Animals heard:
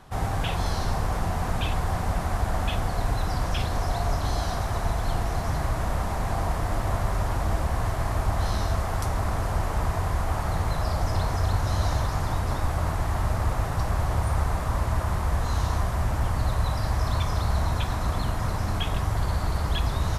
American Goldfinch, Gray Catbird